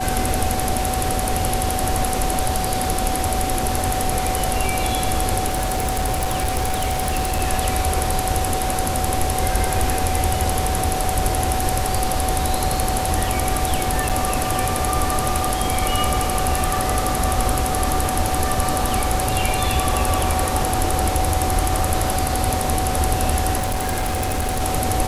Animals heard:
Wood Thrush